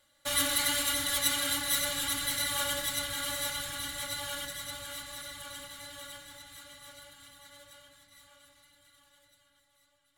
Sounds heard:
screech